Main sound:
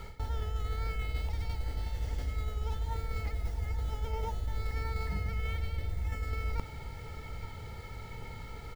mosquito